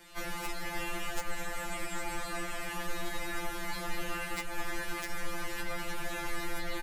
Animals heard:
Black-and-white Warbler, Ovenbird, Scarlet Tanager